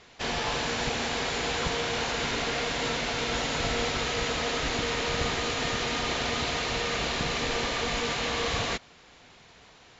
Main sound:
fan